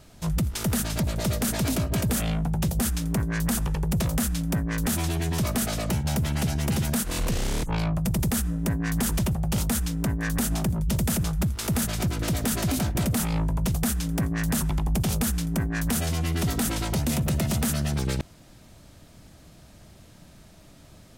Bloodburner (loop 1)
bass, compression, dubstep, electronic, Fruity-Loops, fx, hat, house, kick, limiter, perc, reverb, snare, synth